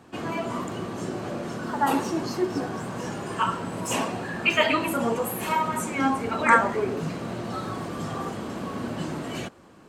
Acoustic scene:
cafe